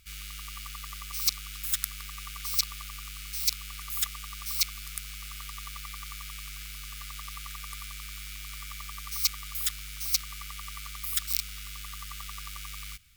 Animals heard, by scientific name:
Poecilimon elegans